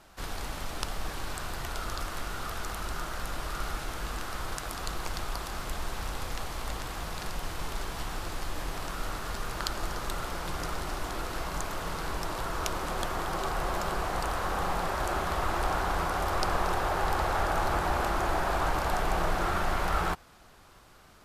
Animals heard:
American Crow